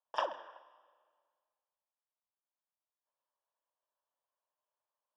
Silenced Gun:2
A silenced pistol shot made of alot of different sounds! ENJOY!!